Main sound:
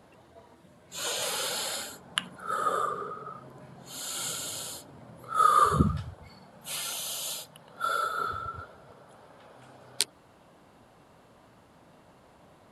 sigh